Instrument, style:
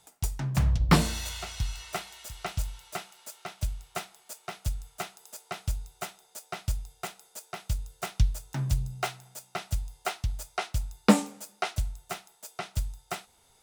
drum kit, latin